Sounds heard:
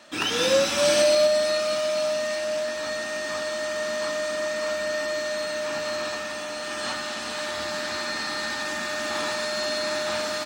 vacuum cleaner